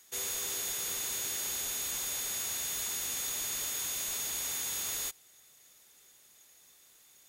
Phone Notifications
Synth, Notification, Phone, Sound, GarageBand, FX